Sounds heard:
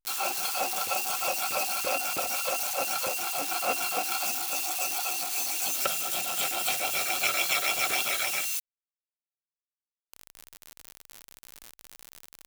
tools